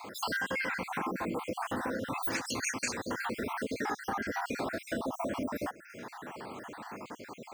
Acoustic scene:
park